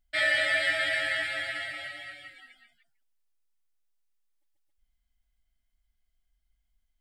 Long Very Annoying Siren or Alarm
Synthesized sound - background siren or alarm, might be in the background of alien soundscape.
accident, alarm, alien, annoying, creepy, eerie, horror, incident, long, scary, siren, synthesized